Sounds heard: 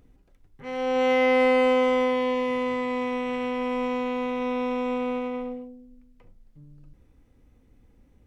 bowed string instrument, musical instrument, music